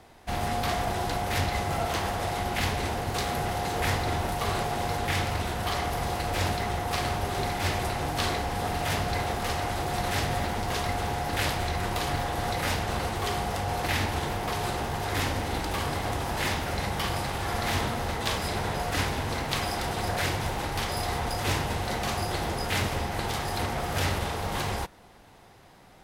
Sound from Die Sinking Workshop located at the Kelham Island Museum in Sheffield. Recorded on May 27, 2018, with a Zoom H1 Handy Recorder.